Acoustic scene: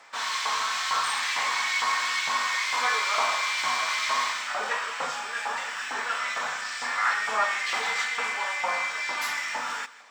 cafe